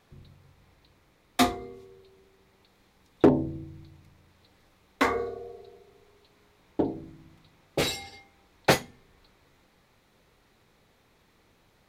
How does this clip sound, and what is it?
Rhythm-Pattern_ Playing with different KitchenTools in a small kitchen_recorded with DAT-Tascam and TLM170
objects, sequenz, 100bpm, percussive, kitchen